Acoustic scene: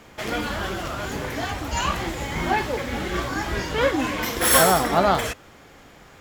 restaurant